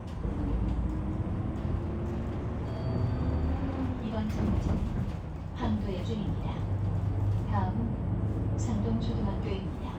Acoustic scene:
bus